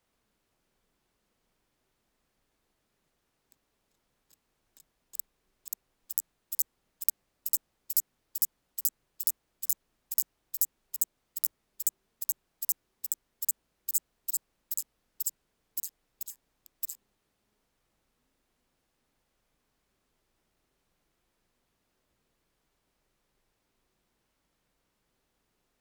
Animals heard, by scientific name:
Thyreonotus corsicus